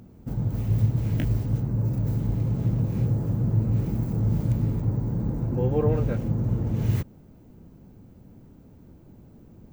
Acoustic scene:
car